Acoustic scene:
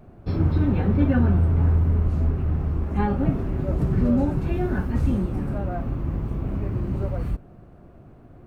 bus